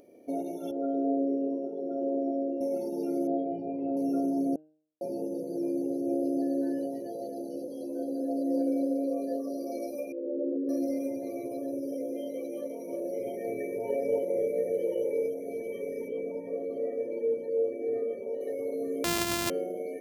ROM RAM REM -- A computer's First Dream
ai, ambient, artificial-intelligence, computer, electric-guitar, film, game, human-vox, morphing, texture, virtual-reality